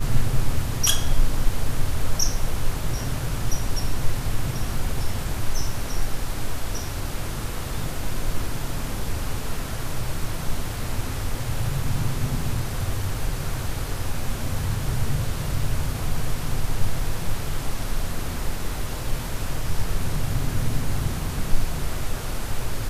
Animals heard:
Red Squirrel